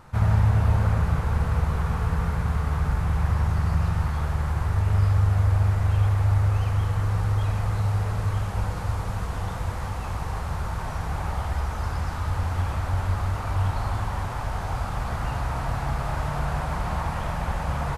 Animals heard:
American Robin